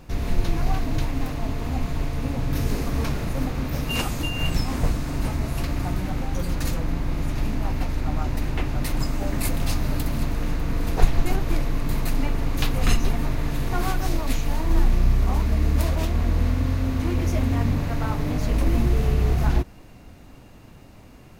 Stereo binaural recording of a subway ride in Toronto, Ontario, Canada.
binaural, bus, field, field-recording, public, recording, toronto, transit, ttc